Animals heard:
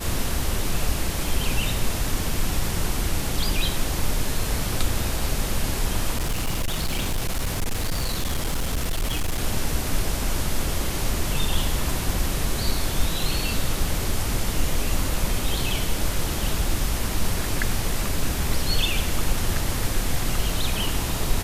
Eastern Wood pewee, Red-eyed Vireo